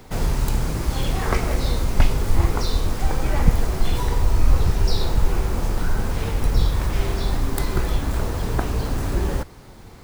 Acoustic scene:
park